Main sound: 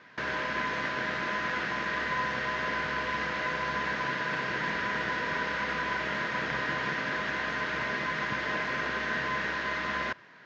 fan